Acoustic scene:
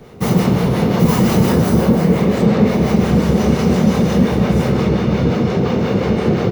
subway